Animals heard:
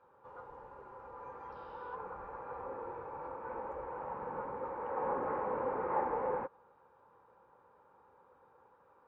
Northern Cardinal, Red-winged Blackbird